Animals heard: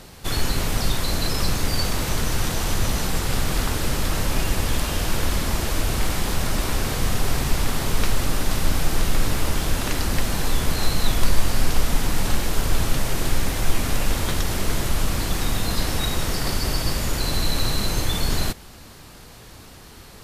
Black-throated Blue Warbler, Winter Wren